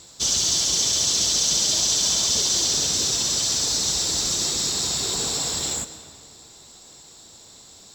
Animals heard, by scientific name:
Neotibicen tibicen